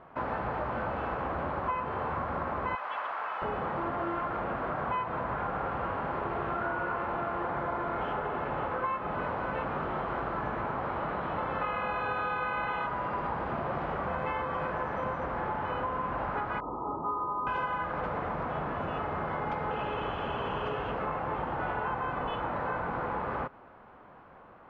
skyline Middle East distant traffic horn honks and city haze11 closer busy dense annoyed horns and siren woops start Gaza 2016
city, distant, East, haze, honks, horn, Middle, skyline, traffic